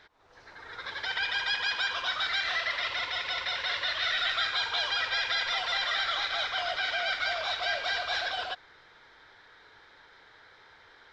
kookaburras in the evening, sun setting.
wildlife, kookaburra, australia, birds